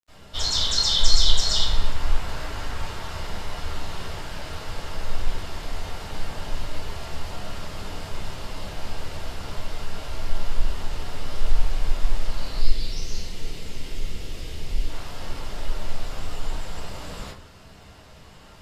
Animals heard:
Black-and-white Warbler, Magnolia Warbler, Ovenbird